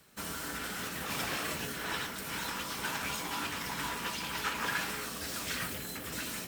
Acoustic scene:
kitchen